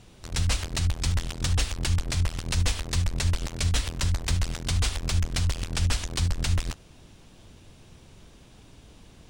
Distorted, broken, analogue loop, monotribe [111 BPM] BUSY
Dug up from an old project.
Korg Monotribe groovebox processed by a Doepfer A-189-1 Bit Modifier, a lowpass- and a highpass-filter.
Recorded using NI Maschine.
11.10.2013
It's always nice to hear what projects you use these sounds for.
broken, groovebox, processed, drum-loop, analogue, driven, electronic, drum, rhythmic, analog, loop